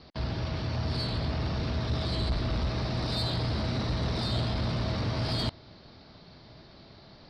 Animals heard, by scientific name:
Neotibicen pruinosus